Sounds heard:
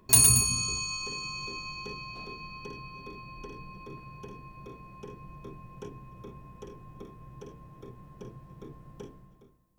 clock, mechanisms